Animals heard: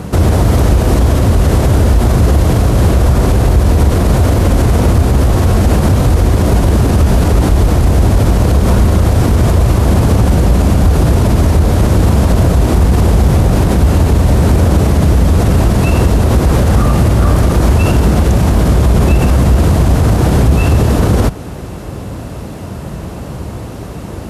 Common Raven